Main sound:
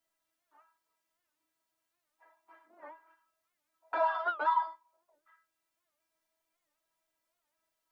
cough